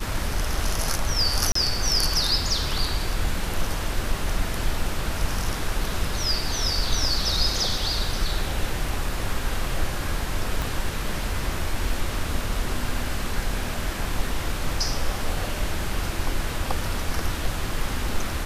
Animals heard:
Louisiana Waterthrush